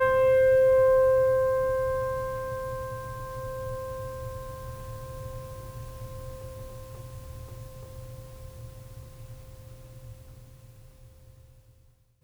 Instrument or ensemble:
grand piano